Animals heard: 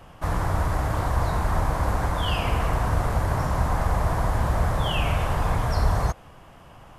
Gray Catbird, Veery